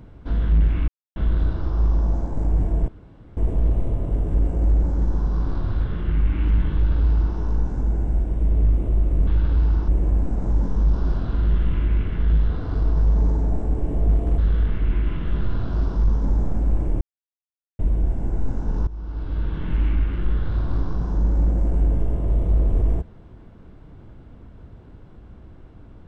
Spaceship hover engine rumble/drone thingy. I can't honestly think of a better description of it. Could also perhaps be used for, say, some sort of alien machinery running or something. It's up to you how to use it.
Made entirely in Audacity.